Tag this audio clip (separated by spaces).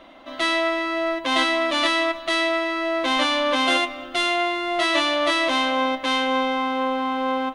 beautiful ceremonial christmas fanfare nice solemn song sound xmas